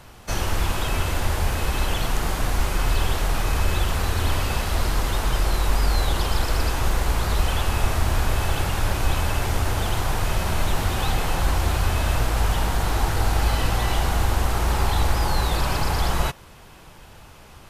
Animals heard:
Black-throated Blue Warbler, Black-throated Green Warbler, Blue Jay, Red-breasted Nuthatch, Red-eyed Vireo